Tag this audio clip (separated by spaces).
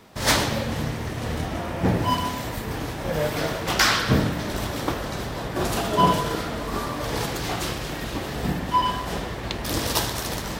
voice speech